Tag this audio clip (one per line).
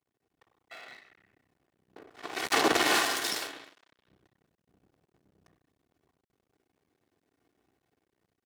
drop
gravel
metal